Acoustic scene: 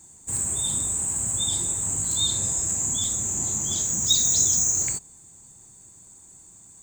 park